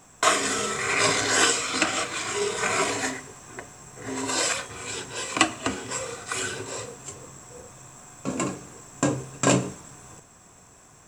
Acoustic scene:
kitchen